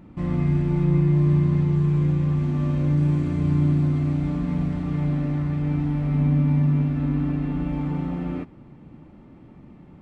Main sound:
piano